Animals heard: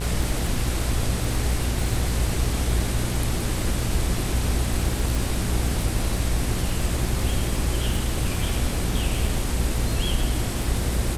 Scarlet Tanager